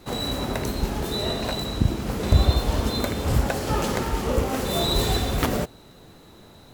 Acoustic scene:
subway station